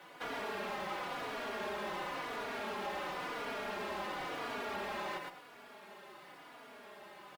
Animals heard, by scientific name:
Antaxius hispanicus